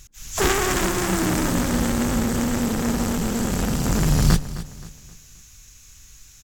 Balloon Deflate Short 6
Recorded as part of a collection of sounds created by manipulating a balloon.